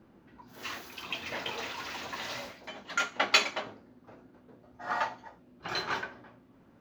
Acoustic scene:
kitchen